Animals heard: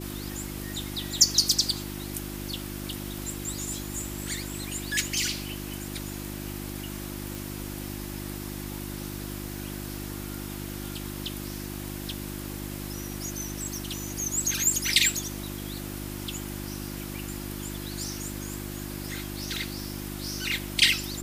Sulphur-breasted Bushshrike, White-browed Sparrow-Weaver